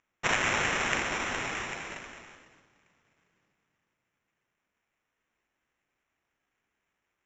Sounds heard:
explosion